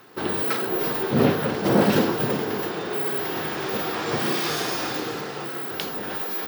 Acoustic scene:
bus